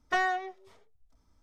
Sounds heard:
wind instrument and woodwind instrument, musical instrument, music